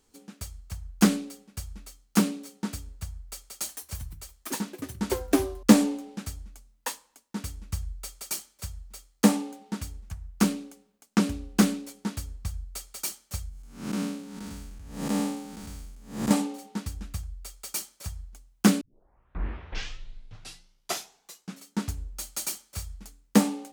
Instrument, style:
drum kit, neworleans